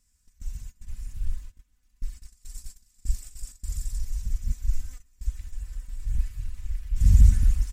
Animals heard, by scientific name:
Chorthippus biguttulus